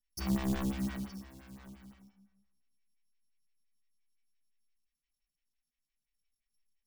A acid one-shot sound sample created by remixing the sounds of